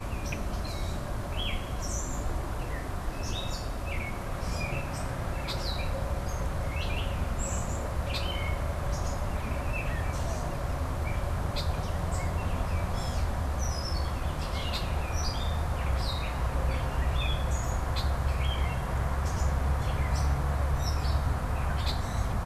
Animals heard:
Gray Catbird, Red-winged Blackbird